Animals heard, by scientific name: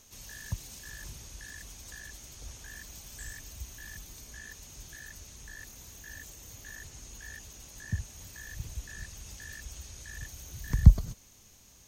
Neocurtilla hexadactyla